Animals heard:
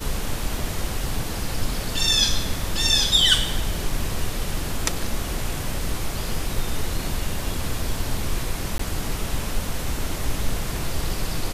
Blue Jay, Chestnut-sided Warbler, Eastern Wood pewee